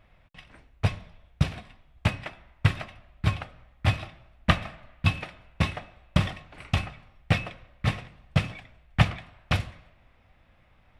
A recording of a wheelchair being regularly bounced on the floor, mean to simulate one coming down stairs (note: fade-up not built in).
stairs, wheelchair